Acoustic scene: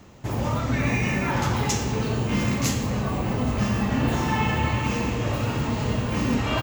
crowded indoor